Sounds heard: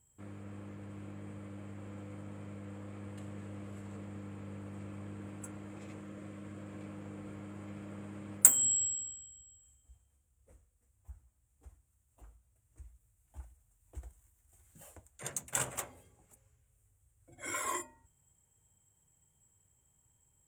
cutlery dishes, footsteps, microwave